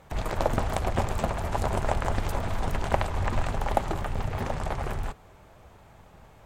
SFX Gravel Road
Driving slowly on a gravel or dirt road
crunch, pop, gravel